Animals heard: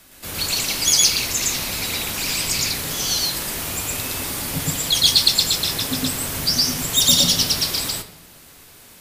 Baglafecht Weaver, Speckled Mousebird